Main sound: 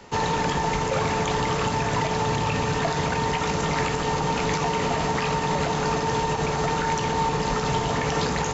pump